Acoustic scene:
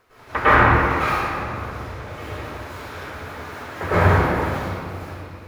restroom